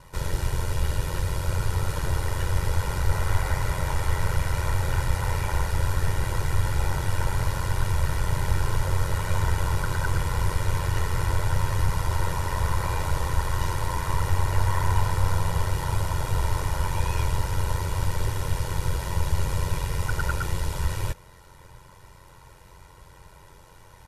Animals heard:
unidentified bird